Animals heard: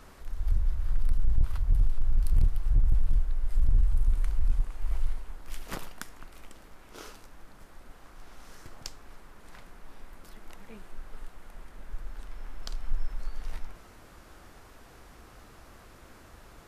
Black-throated Green Warbler